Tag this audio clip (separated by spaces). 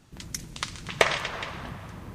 edited thunder